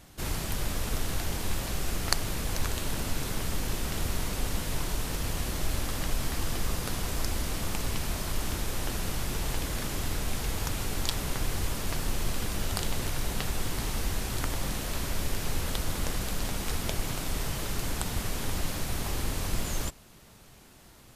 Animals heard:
Black-and-white Warbler